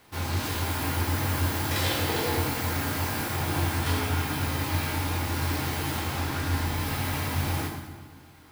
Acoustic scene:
restaurant